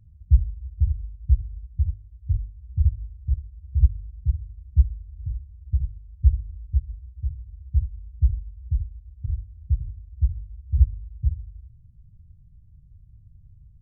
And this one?
Footsteps Wood Floor Slow Male Heavy
Floor, Office, Footsteps